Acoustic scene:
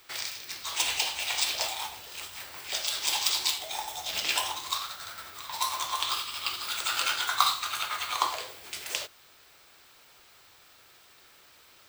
restroom